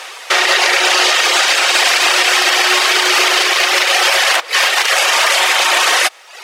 A robot vacuum (iRobot Roomba 660 ®) moving around a 4x3 m room. Sennheiser MKH60 + MKH30 into Shure FP24 preamplifier, PCM M10 recorder. Decoded to Mid-side stereo with free Voxengo VSt plugin, and normalized.